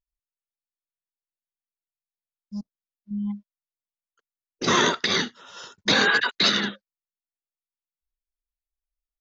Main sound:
cough